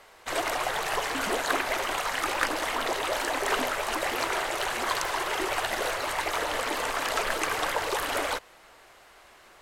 winter river night
recorded in stereo on a Zoom 5, December 2021, at night after the nearby highway was quiet, the Tsolum River, north of Courtenay BC 06:22
flow, flowing, river, water